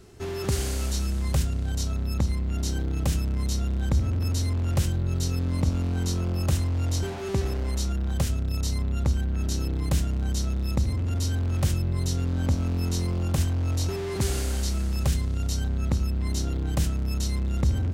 Cool Drum And Synth Loop
groovy, music, synth, percussion-loop, electro, moog, song, rhythmic, drum-loop, ambient, loop, cinematic, free, commercial, synth-loop, film, korg, movie, repetitive, electronic, garbage